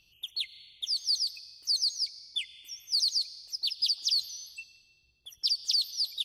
Bird Whistle
One of those whistles that you add water to and it sounds like a bird. Added reverb for fun.
Bird, effects, Whistle